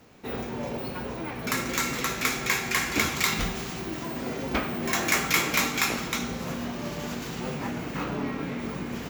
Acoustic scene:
cafe